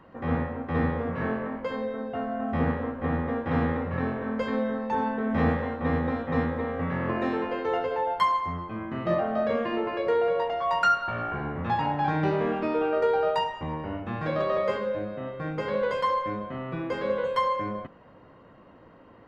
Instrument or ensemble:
solo piano